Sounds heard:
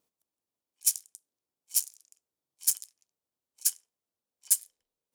rattle (instrument), percussion, musical instrument, music